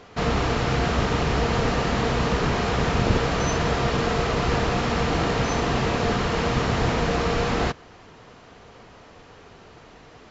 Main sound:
fan